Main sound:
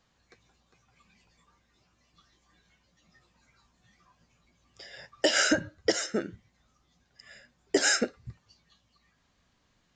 cough